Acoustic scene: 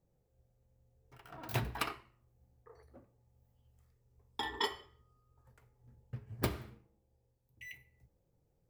kitchen